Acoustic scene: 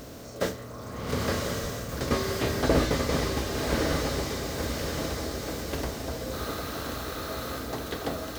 kitchen